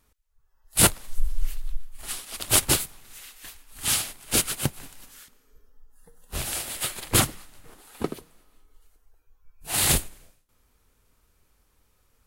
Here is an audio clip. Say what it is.
Tissue Pull
Tissues being pulled out of a tissue box.
box, dispense, dispenser, kleenex, pull, pulling, rustle, rustling, tissue, tissue-box, zoom-h4n